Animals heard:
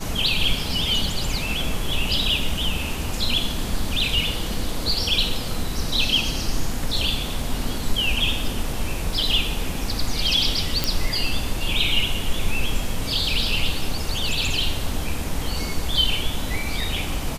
Black-throated Blue Warbler, Canada Warbler, Chestnut-sided Warbler, Eastern Wood pewee, Red-eyed Vireo